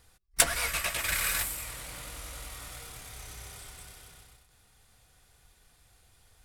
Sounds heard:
engine, car, motor vehicle (road), vehicle